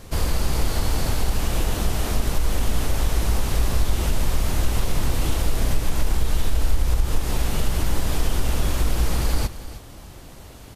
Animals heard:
Pine Warbler, Red-eyed Vireo